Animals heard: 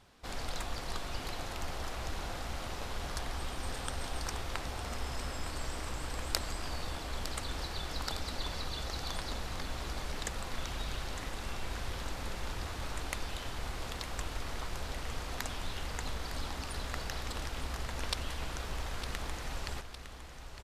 Black-and-white Warbler, Black-throated Green Warbler, Eastern Wood pewee, Ovenbird, Red-eyed Vireo, Unknown